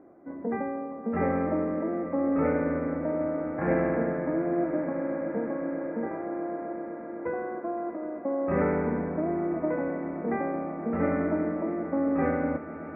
Genesis | Piano Chord Loop | Key: A Minor | BPM: 98
Filler, Studio, Piano, Short, Hip-Hop, Loop, Music, Vlog, Instrumental, FL, Chords, Tik-Tok, Background, Soundscape, RnB, Jazz, Background-Music